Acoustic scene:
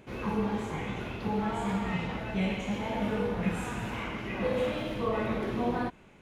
subway station